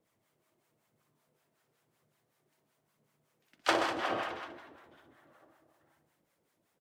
Body Hit On Metal Fence 2
The sound of a body/a person slamming against a metal fence. Recorded outdoors.
crash, fence, impact, thud, ting